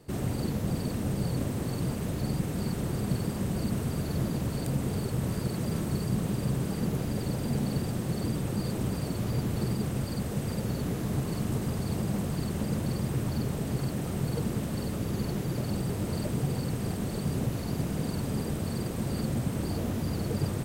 This is a field recording of a weedy area next to an irrigation ditch, west of Scottsbluff, Nebraska, during the total solar eclipse of August 21, 2017. It is divided into 5 snippets recorded before, during, and after totality. There isn't much difference, or what difference is there is more explained by variations in individual noise-makers (birds flitted about the area, sometimes being close enough to be audible, other times not, etc.).
Segment 1 (41 sec) starts about 55 minutes before totality. This is at about 10:50 AM.
Segment 2 (76 sec) starts about 9 minutes before totality; getting fairly dark.
Segment 3 (80 sec) starts just before the onset of totality and continues into it -- around 11:45 or so, totally dark (or at least, as dark as it gets during a total solar eclipse). You can hear some people's exclaimations in the background -- they were actually very far away.